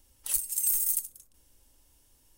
Metal keys pickup sound 1
The sound of lifting from the table a bundle of 6 metal keys
keys, metal, pickup